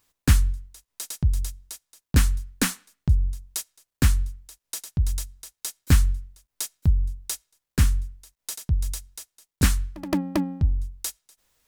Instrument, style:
drum kit, reggae